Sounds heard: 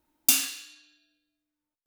hi-hat, cymbal, percussion, musical instrument, music